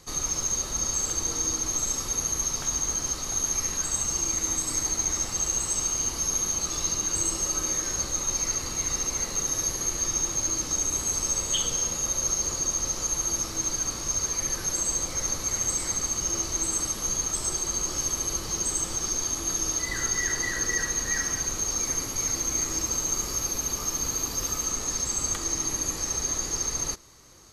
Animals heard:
Blue-gray Saltator, Buff-throated Woodcreeper, Undulated Tinamou